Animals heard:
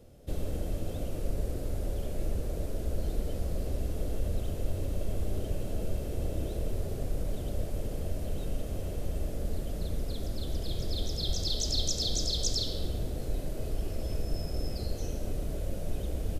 Black-throated Green Warbler, Ovenbird, Red-eyed Vireo, White-breasted Nuthatch